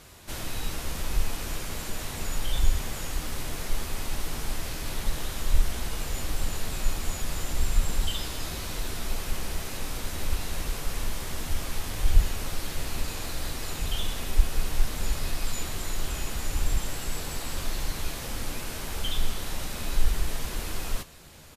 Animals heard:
Golden-crowned Kinglet, Mountain Chickadee, Red-breasted Nuthatch, Western Tanager, Yellow-rumped Warbler